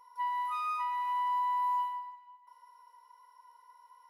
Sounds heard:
wind instrument and woodwind instrument, musical instrument, music